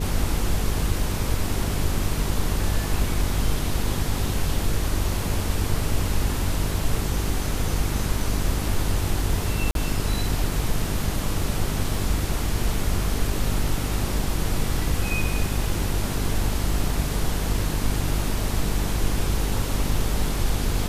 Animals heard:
Black-and-white Warbler, Hermit Thrush